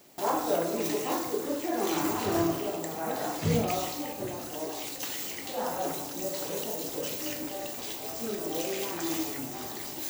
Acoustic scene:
restroom